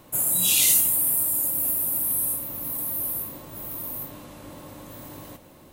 Laser Machine Diagnostic
Buzz, electric, engine, Factory, high, Industrial, low, machine, Machinery, Mechanical, medium, motor, Rev